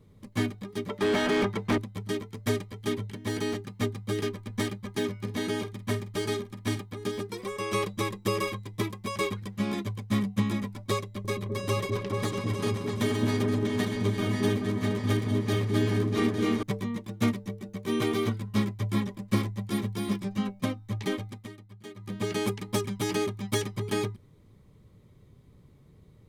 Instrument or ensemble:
acoustic guitar